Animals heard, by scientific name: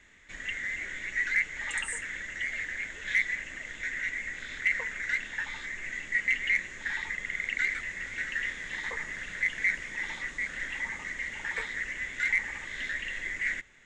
Boana bischoffi, Boana faber, Boana prasina, Sphaenorhynchus surdus